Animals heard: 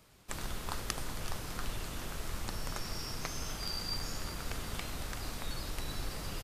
Black-throated Green Warbler, Winter Wren